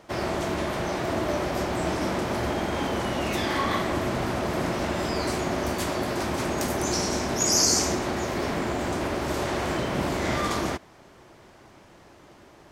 squirrel monkeys02
Squirrel monkeys calling and moving around in their indoor exhibit. Spider monkey screaming in the background. Recorded with a Zoom H2.
field-recording, monkey, primate, rainforest, squeak, squirrel-monkey, zoo